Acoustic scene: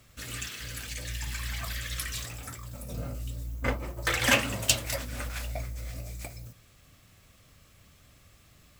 kitchen